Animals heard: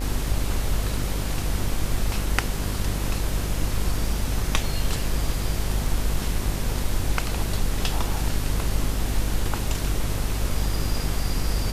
Black-throated Green Warbler, Dark-eyed Junco